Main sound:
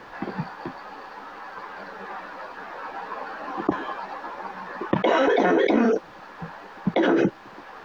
cough